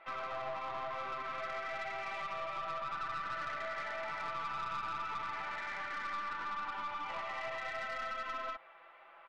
Sweeping Synth
Slowly playing a christian hymn, I think in English it is "At the cross"
calm, hymn, stereo